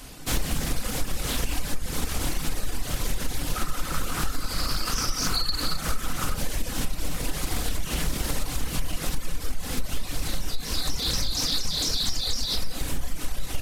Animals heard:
Black-throated Green Warbler, Ovenbird, Red-eyed Vireo